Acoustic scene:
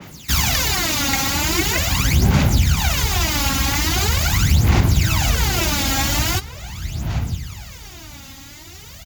park